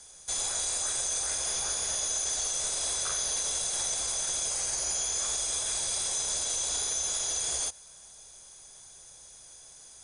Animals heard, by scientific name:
Leptodactylus notoaktites